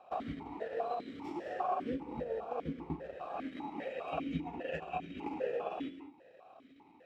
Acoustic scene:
subway station